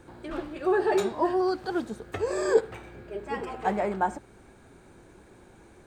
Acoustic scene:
restaurant